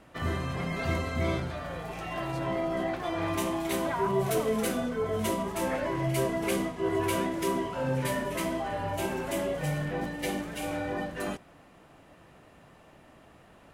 Street organ playing an old french popular tune on a handycraft market in Veere, Netherlands. Zoom H4n